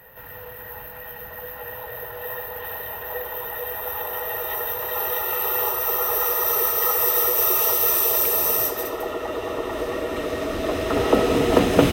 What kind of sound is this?
a train passes from left to right. the microphone is near the tracks. recorded with an sony fx1 camera.